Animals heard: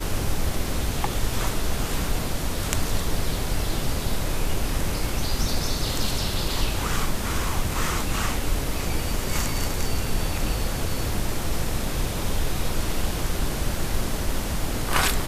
Northern Waterthrush, Ovenbird, White-throated Sparrow